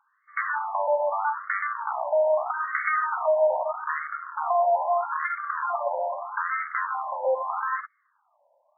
Alesis Andromeda A6 - Pure and perfect sound. This one DEEP HOUSE melody loop was created by this powerful synthesizer.
This is for Your HITS!
Cheers!
ANALOG, SYNTH, 2015, FREE, Andromeda, HIT, DEEP